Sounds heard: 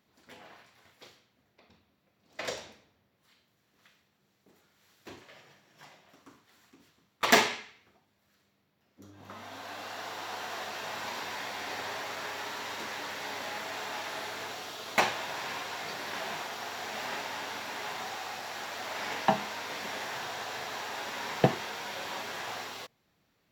door open close, footsteps, vacuum cleaner